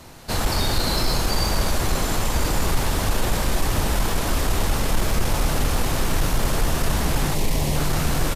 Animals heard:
Winter Wren